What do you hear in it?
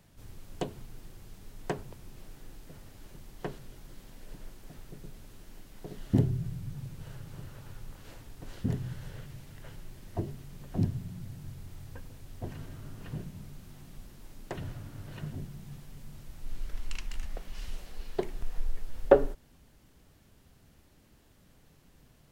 Baldwin Upright Piano Creaks
Baldwin Upright Piano bench and pedal squeaks
horror, piano, creak, squeak, old